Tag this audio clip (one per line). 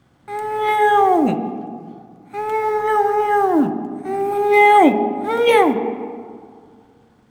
cat
animal